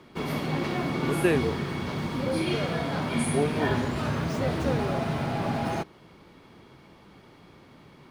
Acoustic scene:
subway station